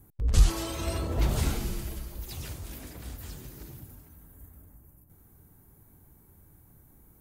Doctor Strange Magic Circle Shield Sound Effect made from FL software copying the ones from the marvel movies